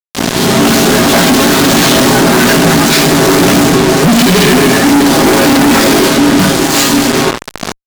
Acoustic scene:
car